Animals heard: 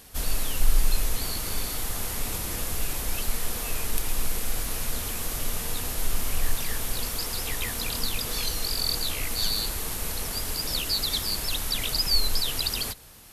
Eurasian Skylark, Hawaii Amakihi